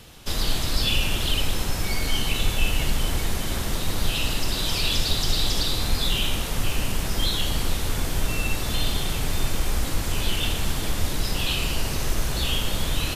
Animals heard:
Black-throated Green Warbler, Eastern Wood pewee, Hermit Thrush, Ovenbird, Red-eyed Vireo